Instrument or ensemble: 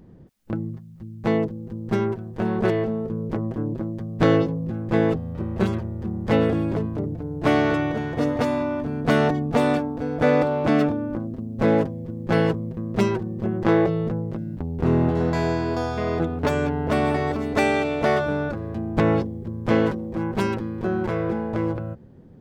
acoustic guitar